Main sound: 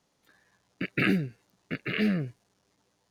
throat clearing